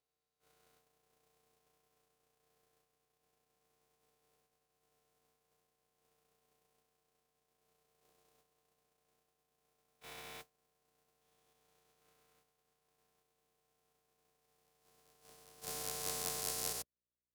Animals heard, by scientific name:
Chorthippus vagans